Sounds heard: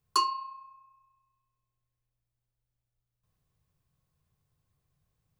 bell, percussion, musical instrument, music